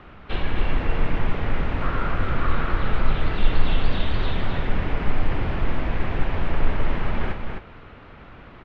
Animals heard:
American Crow, Hermit Thrush, Ovenbird, Red-winged Blackbird